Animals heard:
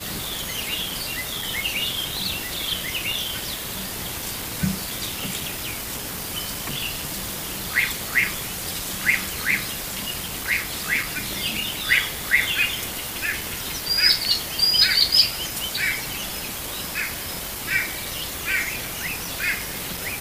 Little Bee-eater, Slate-colored Boubou, White-bellied Go-away-bird, White-browed Robin-Chat